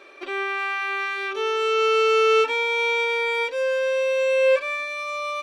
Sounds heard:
bowed string instrument, musical instrument, music